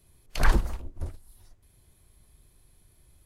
A refrigerator door opening from the exterior.
Recorded with a Zoom H1 Handy Recorder.